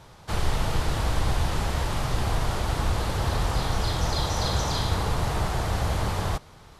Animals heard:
Ovenbird